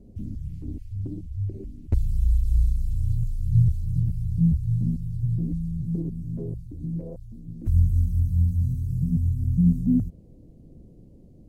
Sci-fi Low Weird
A sci-fi processing sound with a delay and weird digital sounds. Created with a synthesizer.
abstract, creepy, data, digital, evil, freaky, processing, scary, sci-fi, scifi, sound, space, strange, stranger, synth, things, weird